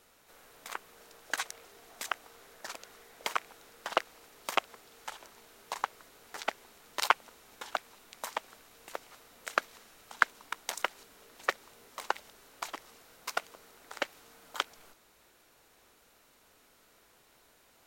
Footsteps walking on the ground